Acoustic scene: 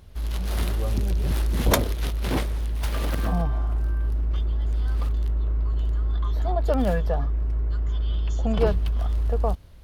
car